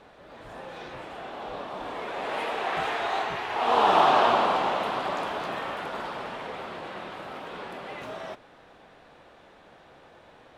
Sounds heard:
cheering, human group actions